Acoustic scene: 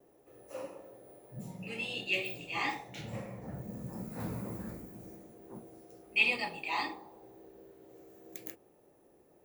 elevator